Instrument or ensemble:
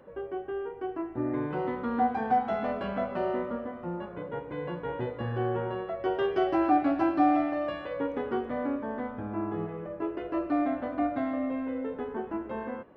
solo piano